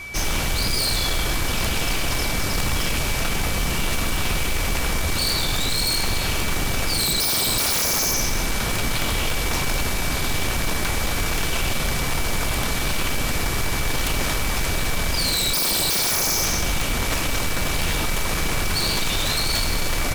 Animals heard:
Black-throated Blue Warbler, Eastern Wood pewee, Ovenbird, Red-eyed Vireo